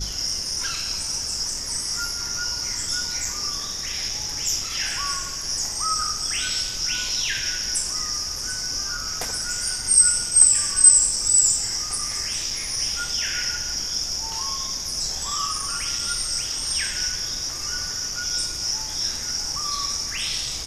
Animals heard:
Gray Antbird, Screaming Piha, White-throated Toucan